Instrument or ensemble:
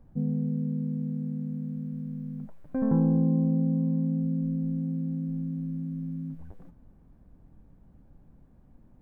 electric guitar